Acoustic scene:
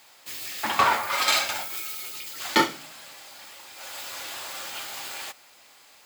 kitchen